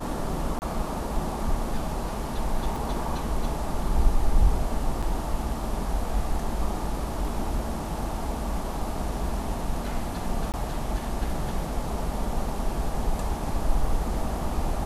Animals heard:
Red-bellied Woodpecker